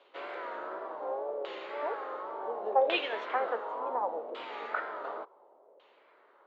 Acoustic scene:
cafe